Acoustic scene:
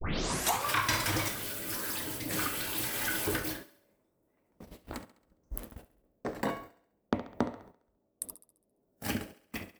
kitchen